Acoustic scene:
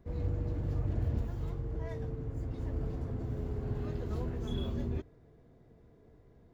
bus